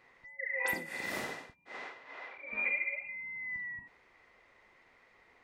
starObject Resosnork
Careless asteroid whispers in the dark (of space).
abstract, sound-effect, sci-fi, sound-design, fx, effect, space, sfx, resonant, atonal, experimental, synth